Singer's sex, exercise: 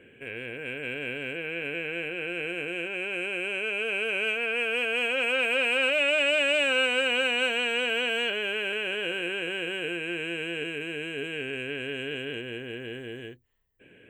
male, scales